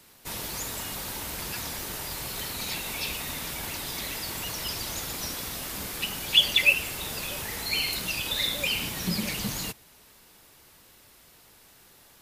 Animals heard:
Common Bulbul, White-browed Robin-Chat